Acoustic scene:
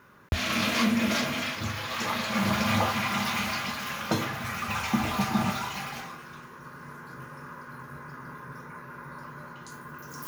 restroom